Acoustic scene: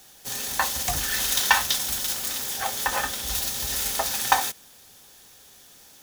kitchen